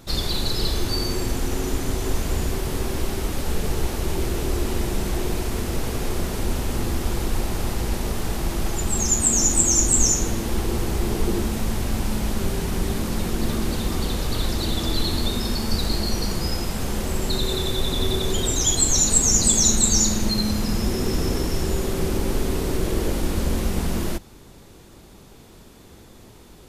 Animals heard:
Black-and-white Warbler, Ovenbird, Winter Wren